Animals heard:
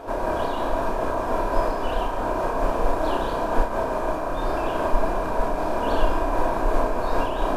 Red-eyed Vireo